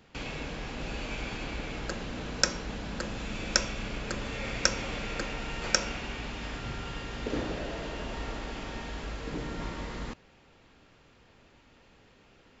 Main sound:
valve